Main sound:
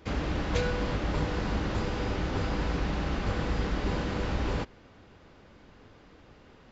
slide rail